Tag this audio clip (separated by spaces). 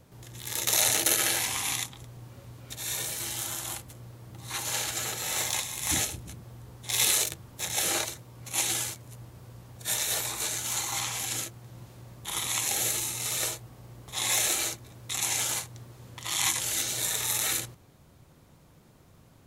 Sand drawing-in-sand Drawing